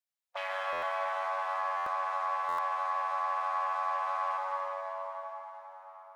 SW-PB-bass1-F#2
This is the first of five multi-sampled Little Phatty's bass sounds.
envelope, fat, bass, moog, analog